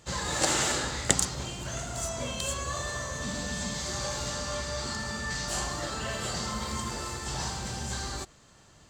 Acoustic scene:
restaurant